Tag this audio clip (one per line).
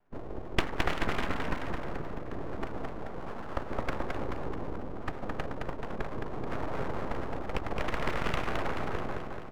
2009
boom
crowd
dog
field-recording
fireworks
helicopter
new-years
taipei-101
taiwan